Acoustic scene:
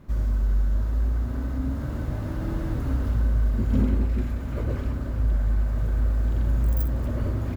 bus